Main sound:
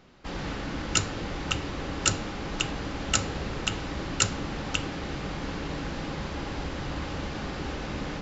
valve